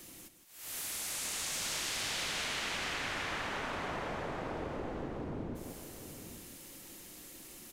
A white noise downwards sweep.